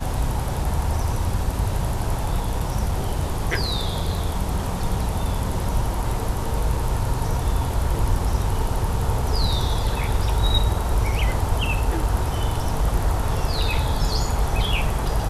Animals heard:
Gray Catbird, Red-winged Blackbird